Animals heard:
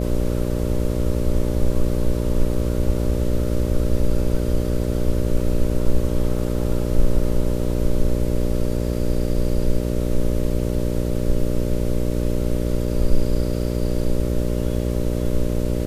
Dark-eyed Junco, Hermit Thrush